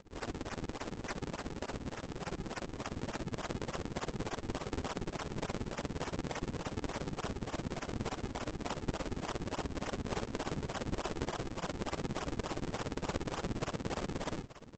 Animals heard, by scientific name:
Diceroprocta grossa